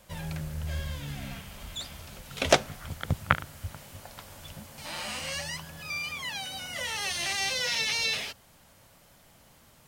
Door Hum and Whine
A door opens with a low hum, then closes with an additional accompanying whine.